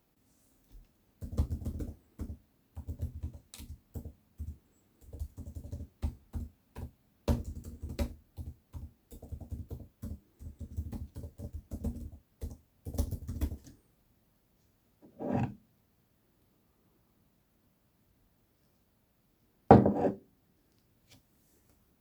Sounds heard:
cutlery dishes, keyboard typing